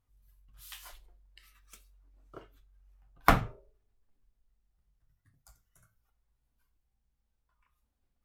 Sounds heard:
keyboard typing